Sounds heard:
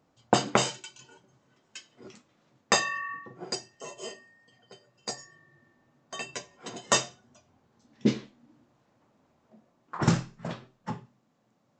cutlery dishes, wardrobe drawer open close, window open close